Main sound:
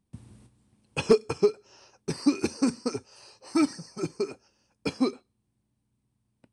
cough